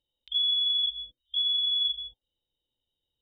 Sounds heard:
alarm